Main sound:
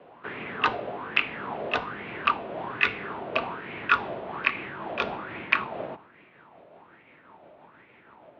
valve